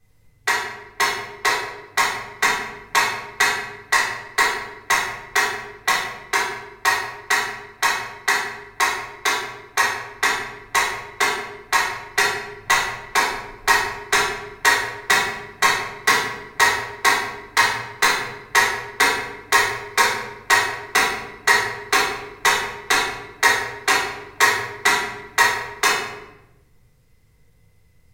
20060802.120.BPM.closet
sound of my metronome, at 120 BPM inside a closet full of clothing. This is a common metronome with plastic case, around 25 yrs old. For some reason it makes no noise at at all when you wind it up. Rode NT4 > MZ-N10 MD